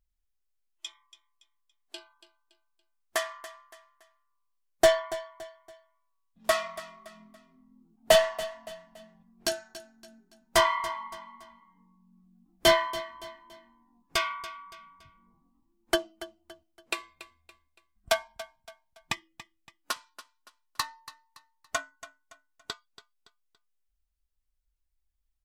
An empty soda can being crumpled and tapped.
Microphone: Zoom H2
Soda: I can't remember
clang, empty-can, hollow, impact, metal, metallic, small, soda-can, strike